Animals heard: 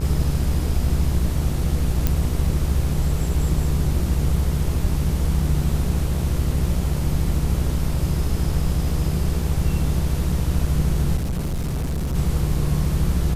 Dark-eyed Junco, Golden-crowned Kinglet, Hermit Thrush